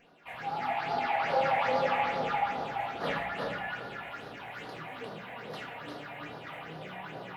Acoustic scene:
subway